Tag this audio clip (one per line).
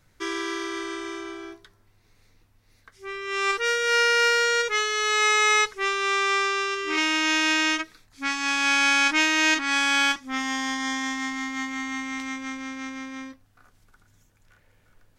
melodica
percussional
handheld